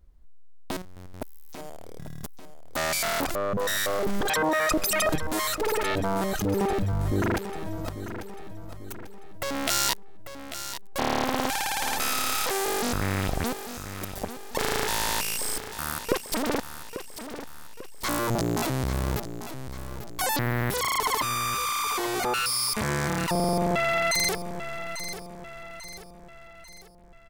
fractal 303 freakout
ReaJS 303 clone modulated by fractal with xy grid overlay, then sliced/cut up into random prime number subdivisions
glitch, 303, noise, chaos